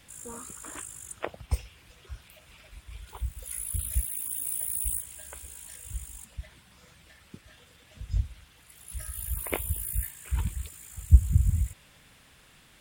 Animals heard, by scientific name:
Tettigonia cantans